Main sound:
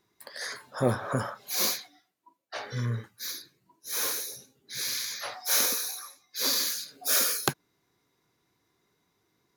sigh